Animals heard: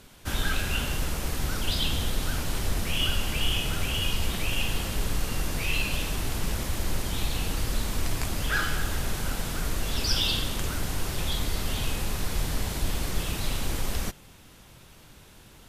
American Crow, Great Crested Flycatcher, Hermit Thrush, Red-eyed Vireo